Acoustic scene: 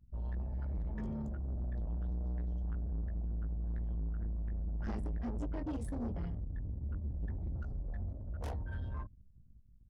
car